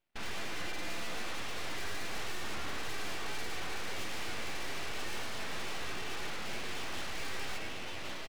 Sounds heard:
church bell, bell